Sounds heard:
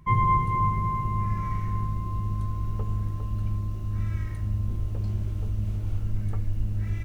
piano, keyboard (musical), musical instrument, music